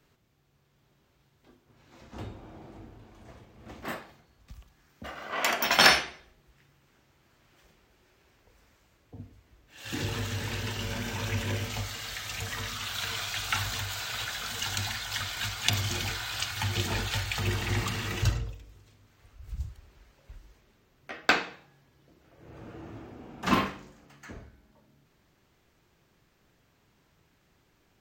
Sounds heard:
cutlery dishes, running water, wardrobe drawer open close